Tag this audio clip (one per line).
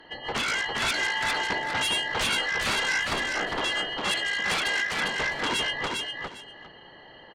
bell
ding
processed
ring
spring